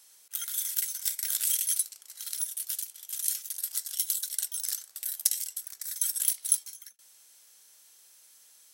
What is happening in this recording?
Metal Jingling Slightly Noisey 1
metal, textural, jingling, metallic